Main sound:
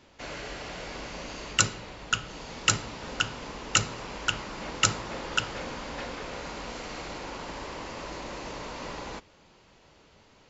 valve